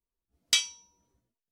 An anvil being struck by a metal hammer.